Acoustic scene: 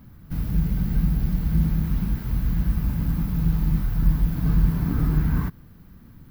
residential area